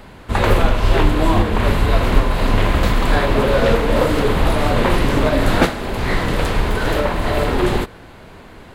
Angel - Longest Escalator going down